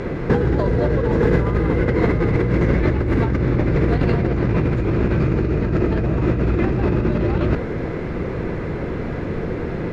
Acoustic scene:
subway